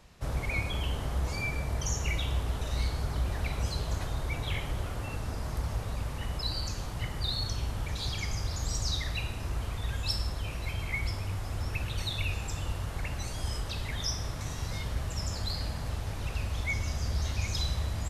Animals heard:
Chestnut-sided Warbler, Gray Catbird